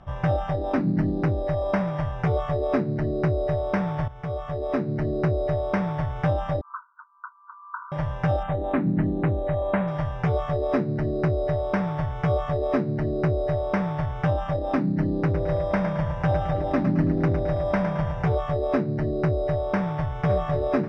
8 bit game loop 008 simple mix 3 long 120 bpm
music, 8bitmusic, 8-bit, loop, 8-bits, electro, drum, mario, sega, bass, nintendo, loops, gameboy, bpm, 8, game, josepres, 120, gamemusic, beat, free, 8bit, electronic, gameloop, synth, bit